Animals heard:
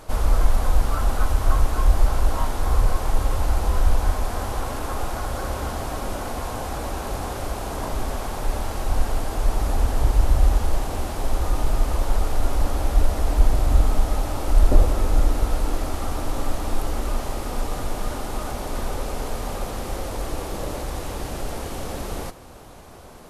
Canada Goose